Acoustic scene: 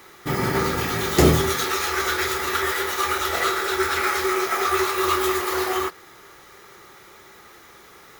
restroom